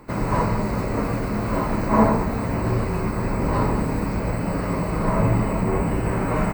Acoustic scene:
elevator